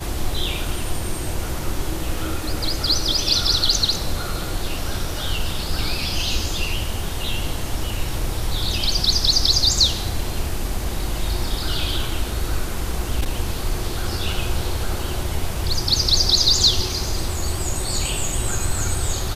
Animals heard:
American Crow, Black-and-white Warbler, Black-throated Blue Warbler, Chestnut-sided Warbler, Eastern Wood pewee, Golden-crowned Kinglet, Mourning Warbler, Ovenbird, Red-eyed Vireo, Scarlet Tanager